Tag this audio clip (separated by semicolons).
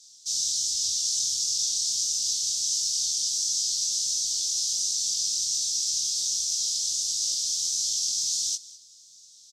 summer; cicadas; Midwest